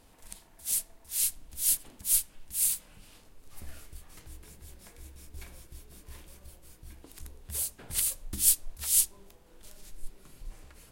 prise de son de feuille frotte